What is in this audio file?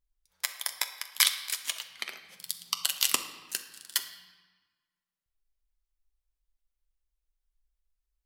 SFX wood crack destroy burst 01
SFX, wood, crack, destroy, burst, break, destroy